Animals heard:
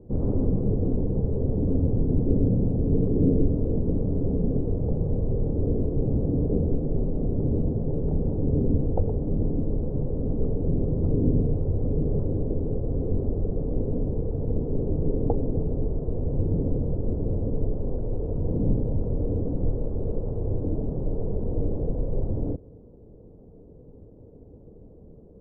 Ovenbird